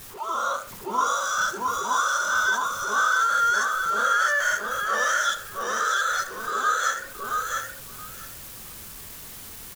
Human impersonation of a pig. Captured with Microfone dinâmico Shure SM58.